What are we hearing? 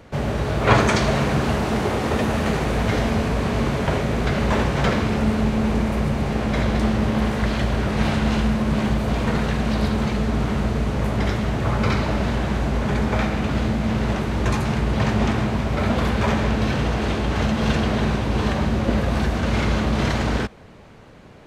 INDUSTRY CONSTRUCTION SITE 01
Construction site activity.